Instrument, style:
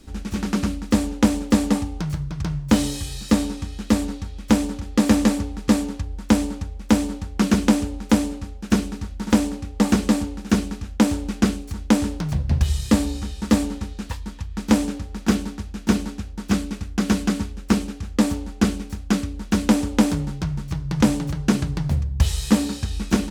drum kit, rock